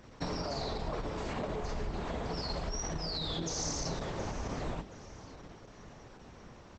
residential area hill with wall overlooking apartment block distant traffic bird and guys conversation right Cusco, Peru, South America